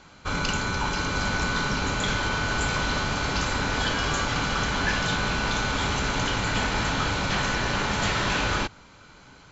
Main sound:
pump